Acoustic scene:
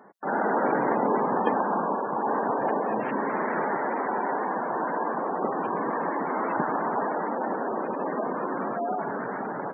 street